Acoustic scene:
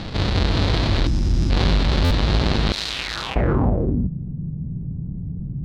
street